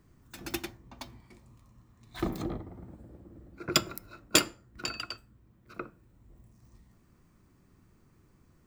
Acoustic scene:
kitchen